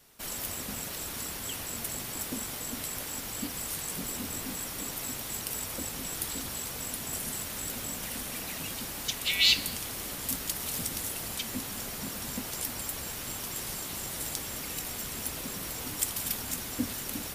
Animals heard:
Fork-tailed Drongo